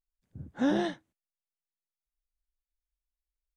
Gesto De Sorpresa s
male, Surprise, voice